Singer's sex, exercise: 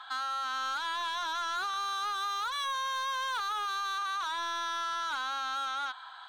female, arpeggios